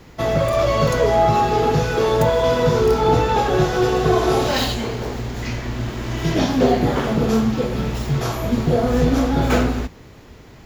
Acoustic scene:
cafe